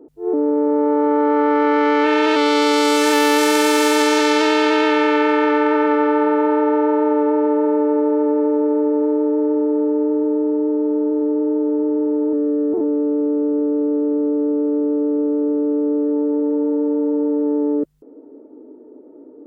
sad bit one
My Bit One having a tuning moment.
bit, one-analogue-synth-pad